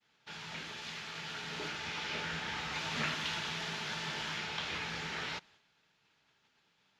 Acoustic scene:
restroom